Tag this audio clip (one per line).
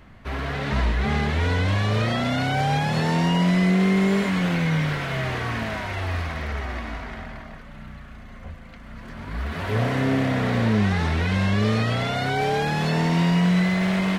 auto
automobile
drive
gear
golf
mobile
reverse
road
street
traffic
volkswagen